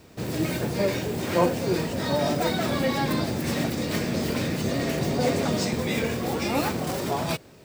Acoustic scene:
crowded indoor